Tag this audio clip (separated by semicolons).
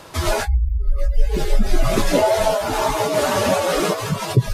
My; Sound; Mall; Recording; Funny; Canimals; Cartoon